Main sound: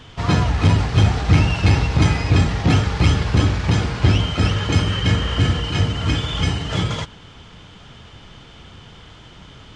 drums